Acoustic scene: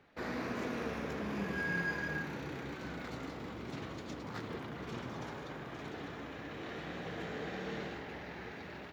street